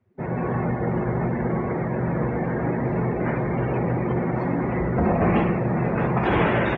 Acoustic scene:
cafe